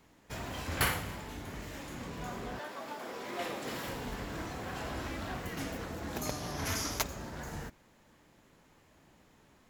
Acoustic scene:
crowded indoor